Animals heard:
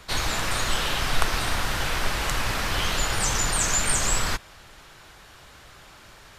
Blackburnian Warbler, Red-eyed Vireo